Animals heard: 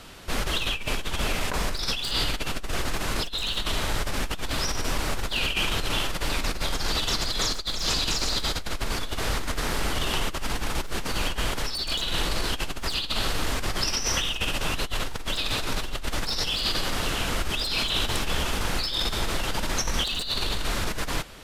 Ovenbird, Red-eyed Vireo